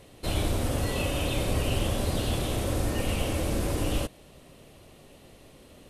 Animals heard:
Red-eyed Vireo, Wood Thrush